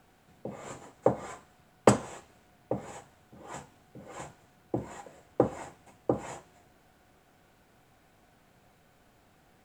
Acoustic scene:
kitchen